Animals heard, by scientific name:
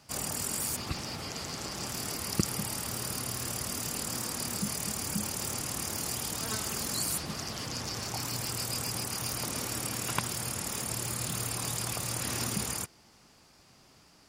Tettigettalna josei